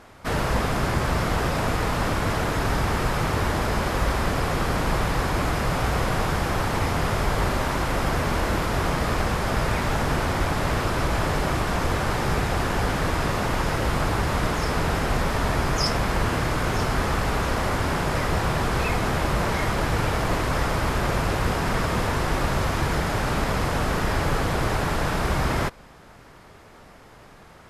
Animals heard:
unidentified bird